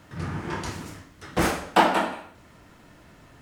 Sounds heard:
drawer open or close, domestic sounds and home sounds